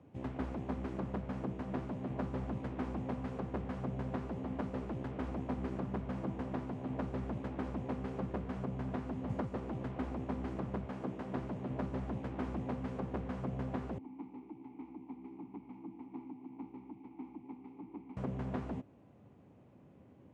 hope u like it did it on ableton live the beat and tune :D